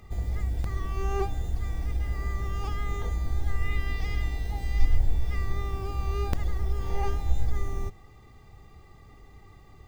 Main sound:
mosquito